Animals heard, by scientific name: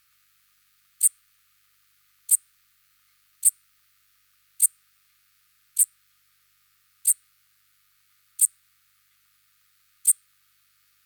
Eupholidoptera megastyla